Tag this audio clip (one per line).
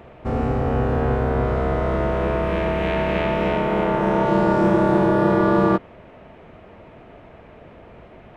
sound-design
space
horror
distorted
stretch
pulsating
fx
drone
ambient
digital
future
sound-effect
effect
deep
pulsing